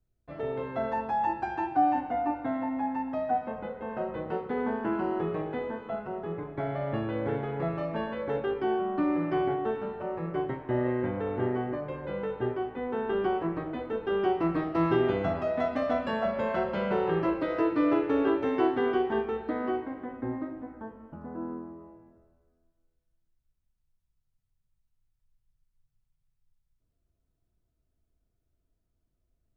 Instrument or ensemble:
solo piano